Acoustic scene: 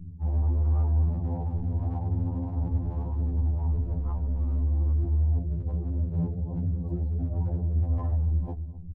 bus